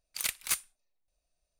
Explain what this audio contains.
Here's a sound to go with the last one. Please enjoy. Recorded using a H4NPro in doors. Mixed in Audacity.